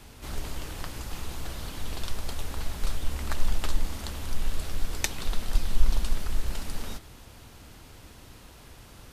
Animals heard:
Chestnut-sided Warbler